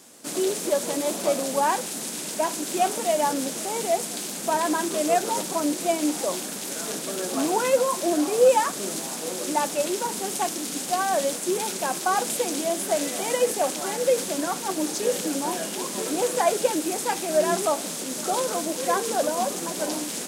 20160309 04.spanish.talk.n.rain
Noise of rain on pavement + talk from a guide explaining (in Spanish) a legend on the Iguazú waterfalls. PCM-M10 recorder, with internal mics. Recorded at Brazilian side of Iguazú waterfalls
female, field-recording, rain, Spanish, talk, tourists, voice